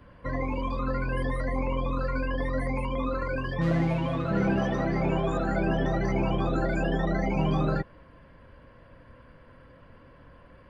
Cool sound created on an old Korg NX5R sound module.